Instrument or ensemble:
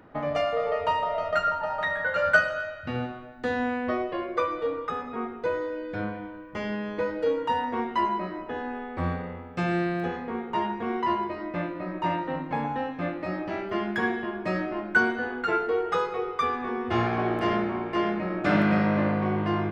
solo piano